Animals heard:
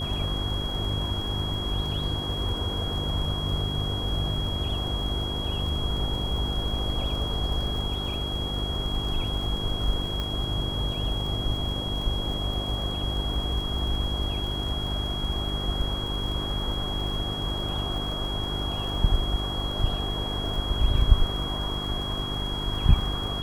Red-eyed Vireo